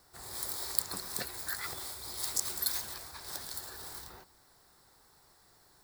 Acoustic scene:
park